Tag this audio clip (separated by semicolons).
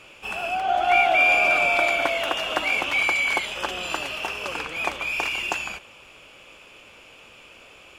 demonstration; labour; whistle